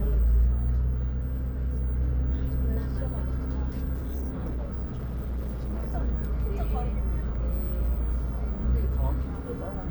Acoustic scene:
bus